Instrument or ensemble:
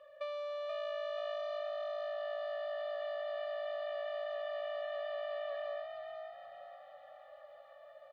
saxello